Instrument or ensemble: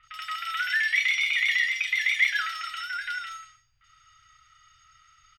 flexatone